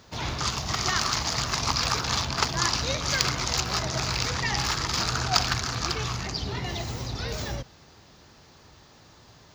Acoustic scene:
park